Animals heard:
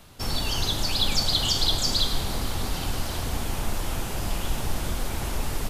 Black-throated Green Warbler, Ovenbird, Red-eyed Vireo